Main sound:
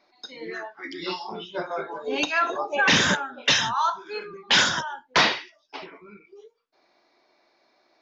cough